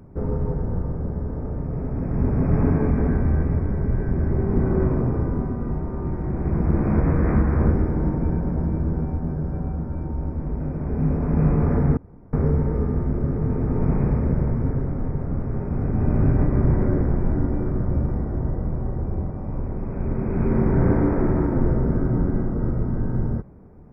deep under
Weird underground noises. Creepy atmosphere.
mine, echo, scary, creepy, cave, weird, factory, forge, ghostly, cavern, hell